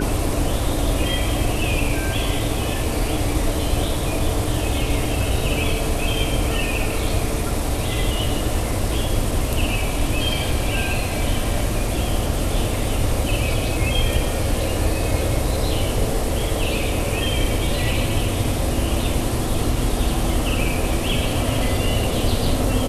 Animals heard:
American Robin, Wood Thrush